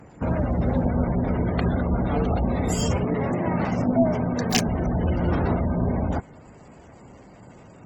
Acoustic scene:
restaurant